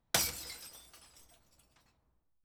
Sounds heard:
shatter, crushing, glass